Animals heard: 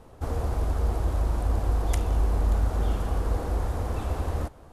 Yellow-bellied Sapsucker